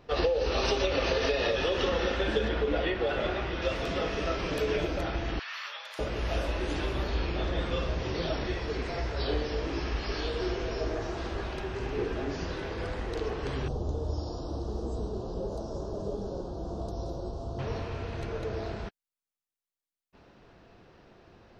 athens art installation
Athens, visual art installation